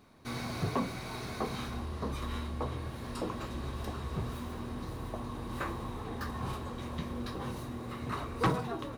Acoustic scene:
cafe